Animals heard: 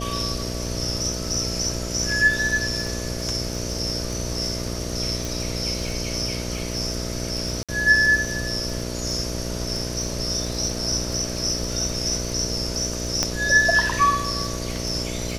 Black-throated Antbird, Piratic Flycatcher, Plumbeous Pigeon, Russet-backed Oropendola, Undulated Tinamou, White-winged Becard